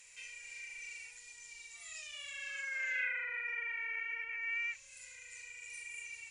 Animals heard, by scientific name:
Physalaemus albonotatus